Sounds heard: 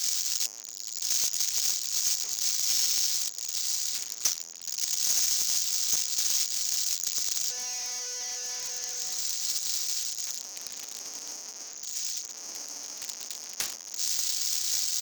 door open close, footsteps, phone ringing, wardrobe drawer open close